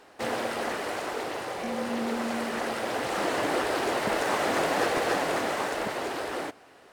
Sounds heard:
ocean, water